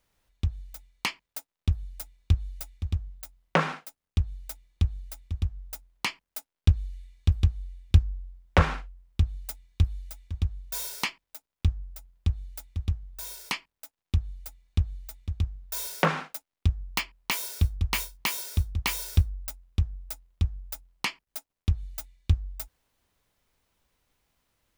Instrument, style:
drum kit, funk